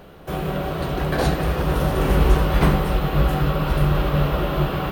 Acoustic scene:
elevator